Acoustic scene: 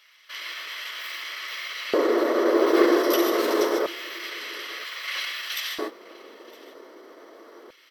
bus